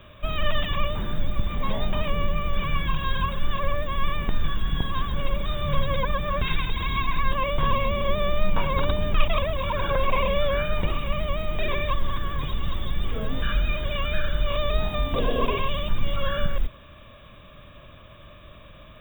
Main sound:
mosquito